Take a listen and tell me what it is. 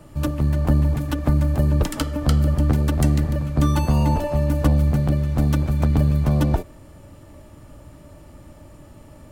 Chiptune Heist Music
Music for a game jam game. First part is stealthy and the second one for being chased
8bit, chip-tune, drums, guitar, heist, intense, lofi, music, stealth, video-game